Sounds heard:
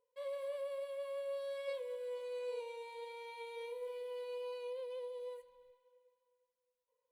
female singing, singing, human voice